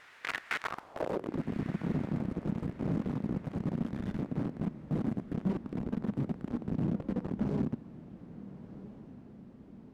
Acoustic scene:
restaurant